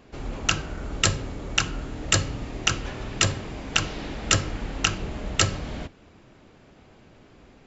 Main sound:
valve